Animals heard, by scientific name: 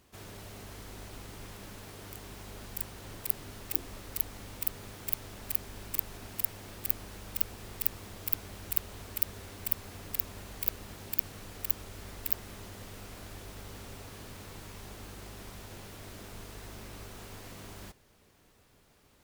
Antaxius spinibrachius